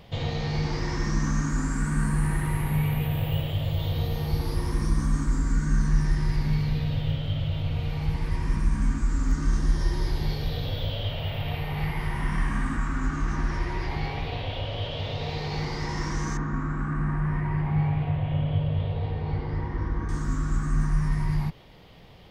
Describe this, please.
sine tone sweep mesh
A post-industrial feeling created with a tone generator, layering and reverb.
industrial, mesh, modulation, post-industrial, sine, sweep, tone, wave